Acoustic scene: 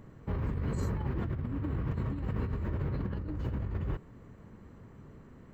car